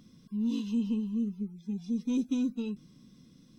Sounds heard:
laughter, human voice